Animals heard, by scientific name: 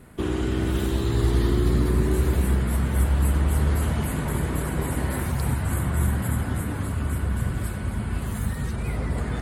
Yoyetta celis